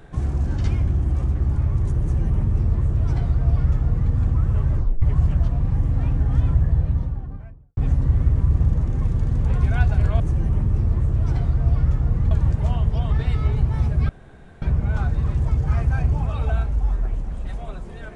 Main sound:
ship or boat